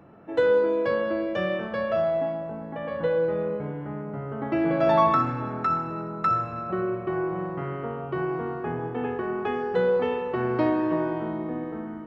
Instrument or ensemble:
solo piano